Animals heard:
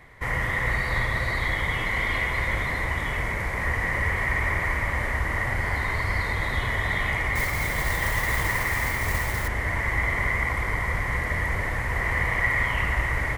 Veery